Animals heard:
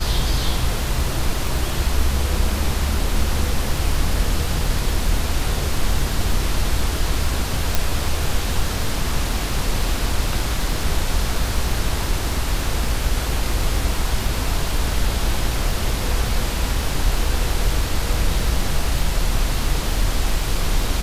Ovenbird